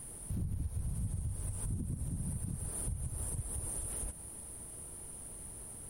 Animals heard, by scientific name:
Glaucopsaltria viridis